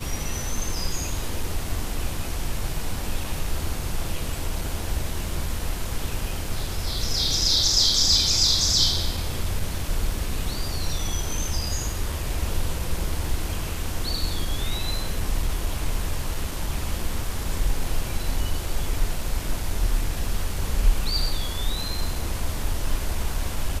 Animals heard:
Black-throated Green Warbler, Eastern Wood pewee, Hermit Thrush, Ovenbird, Red-eyed Vireo